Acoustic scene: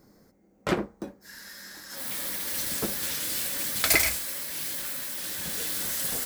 kitchen